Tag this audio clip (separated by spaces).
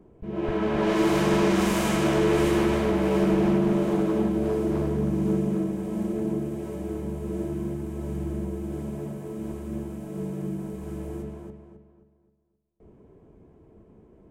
choir pad synth warm